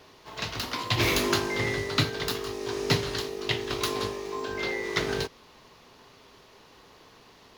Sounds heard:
coffee machine, keyboard typing, phone ringing